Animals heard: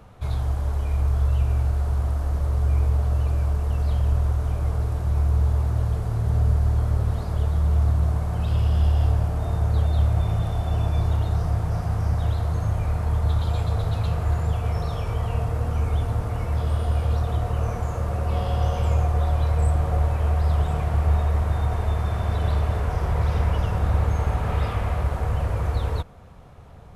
Red-eyed Vireo, Red-winged Blackbird, Song Sparrow